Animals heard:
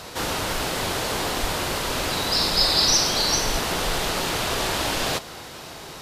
Magnolia Warbler